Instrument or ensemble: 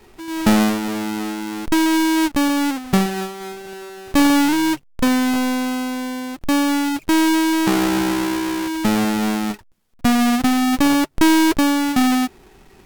acoustic guitar